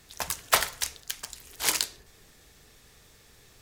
Pumpmkin Guts Fall
Pumpkin Guts Squish
guts, pumpkin, squish